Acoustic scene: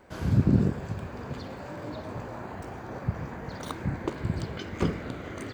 street